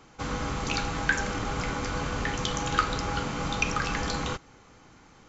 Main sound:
pump